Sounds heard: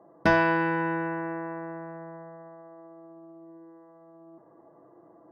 acoustic guitar, guitar, plucked string instrument, musical instrument, music